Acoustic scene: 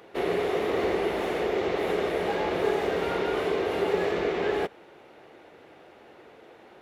subway